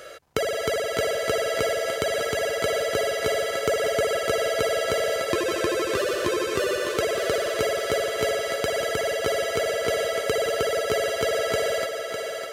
Atari 1040ste YM Arpeggio (145 bpm) to use in some track maybe?